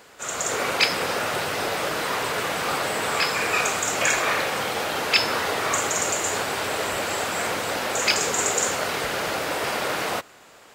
Birds Next to Water Sounds
ambiance, ambience, ambient, atmosphere, bird, bird-noise, birds, bird-song, birdsong, field-recording, forest, morning, nature, river, Scotland, spring, wildlife